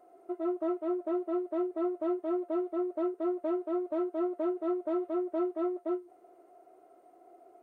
Different examples of a samba batucada instrument, making typical sqeaking sounds. Marantz PMD 671, OKM binaural or Vivanco EM35.
samba, percussion, rhythm, groove, drum, brazil, pattern